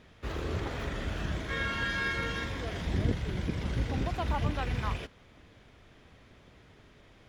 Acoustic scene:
street